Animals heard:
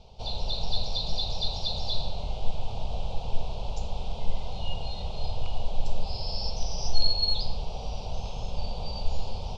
Black-throated Green Warbler, Hermit Thrush, Ovenbird